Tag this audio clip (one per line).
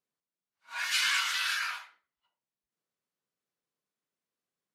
Metallic
Metal
Movement
Scrape
Scratch
Slide